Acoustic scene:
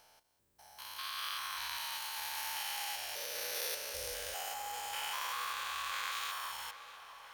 restroom